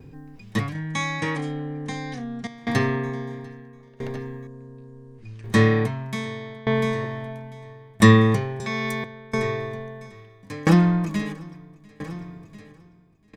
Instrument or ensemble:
acoustic guitar